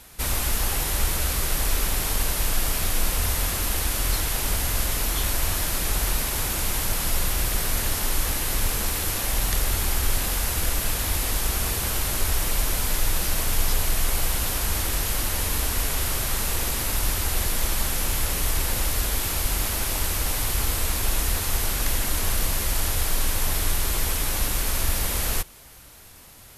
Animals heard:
House Finch